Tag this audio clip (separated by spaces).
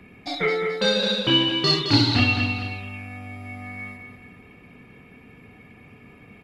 an1-x syntheline